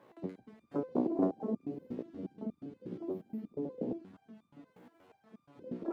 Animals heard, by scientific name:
Ephippiger ephippiger